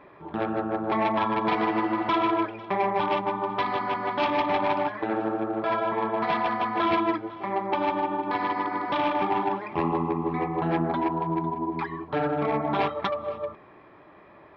Rotary for rotate
Rotary style of effect with a simple laid back style of lick. Probably good to divide up and for a background piece. Different segments throughout the piece with some changes to the overall vine.
back, chill, delay, effects, electric, guitar, laid, moody, reverb, rotary, rotate, spooky, vibes